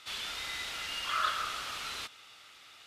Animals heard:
Black-throated Blue Warbler, Common Raven, Eastern Wood pewee, Hermit Thrush, Red-eyed Vireo